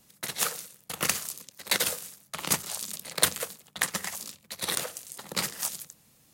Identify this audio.
Footsteps Walking On Gravel Stones Medium Pace
Asphalt, Beach, Boots, Clothing, Concrete, Fabric, Fast, Footsteps, Gravel, Loose, Man, medium-pace, medium-speed, Outdoors, Path, Pavement, Road, Rock, Running, Sand, Shoes, Sneakers, Snow, Staggering, Stone, Stones, Trainers, Trousers, Walking, Woman